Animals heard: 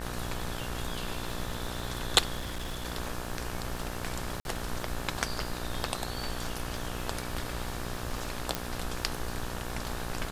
Eastern Wood pewee, Hairy Woodpecker, Veery